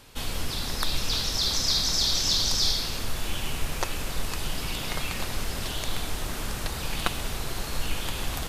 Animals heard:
Eastern Wood pewee, Ovenbird, Red-eyed Vireo